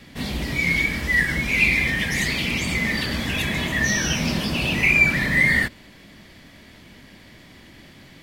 Springs Birds Mexico City Feb 2013
Bird Springs in the City of Mexico, Recorded with my Tascam DR-5
February-2013-spring, Nature-in-the-Asphalt-Jungle, birds, birds-in-Mexico-City-morning